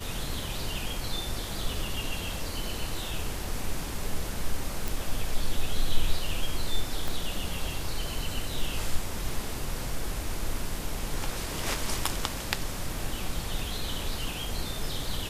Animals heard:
Purple Finch